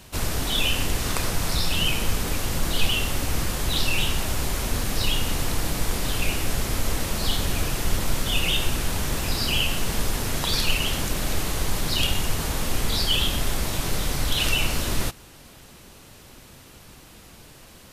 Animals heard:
Red-eyed Vireo